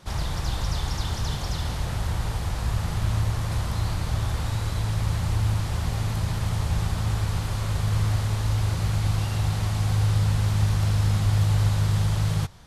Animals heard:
Eastern Wood-Pewee, Gray Catbird, Ovenbird